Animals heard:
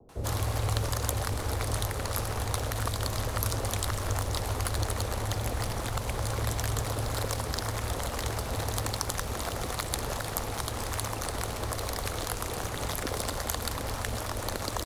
Canada Goose